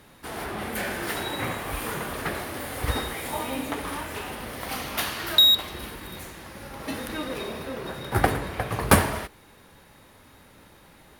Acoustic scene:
subway station